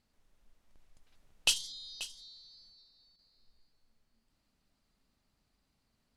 Sword Clash 3
Two swords clash together! Use for whatever you'd like.
Ting, Weapon, Hit